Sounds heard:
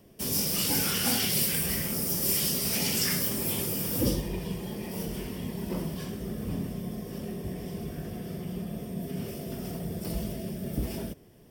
footsteps, running water